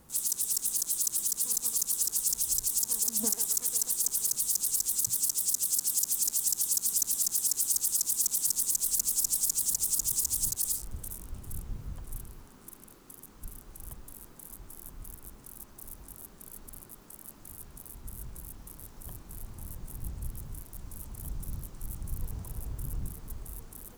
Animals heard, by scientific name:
Chorthippus apricarius